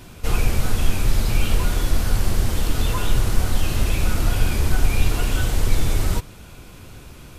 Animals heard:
American Robin, Canada Geese, Red-eyed Vireo